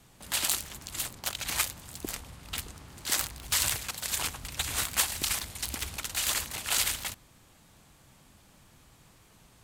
walk autumn leaves
Walk through the autumn leaves.
Recorded 2012-10-13.
Autumn, city, leaves, noise, town, trees, walk